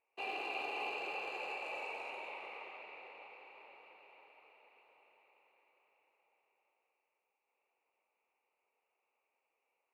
4. of 4 Monster Screams (Dry and with Reverb)
Monster Scream 4 WET